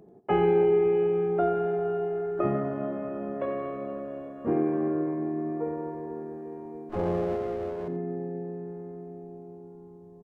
A melancholy phrase ending in sorrow.